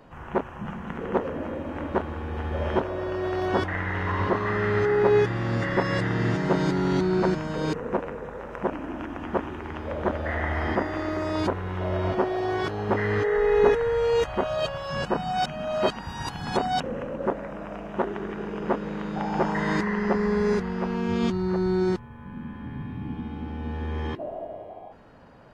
This is maybe what the heart of the universe would sound like.
Made with Grain Science app, edited with WavePad.
heartbeat, universe